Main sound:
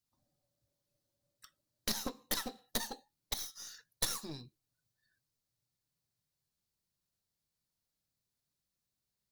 cough